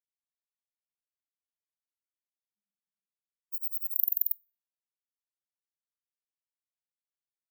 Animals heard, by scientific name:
Platycleis affinis